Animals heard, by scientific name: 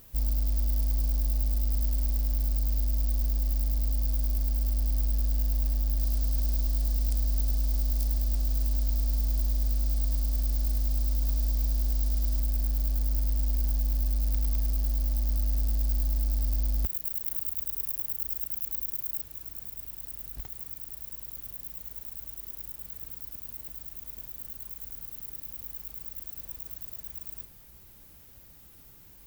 Conocephalus fuscus